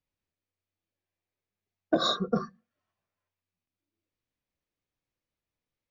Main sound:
cough